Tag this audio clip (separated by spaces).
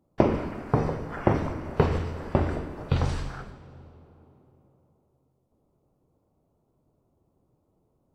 concrete footsteps walking foot steps walk feet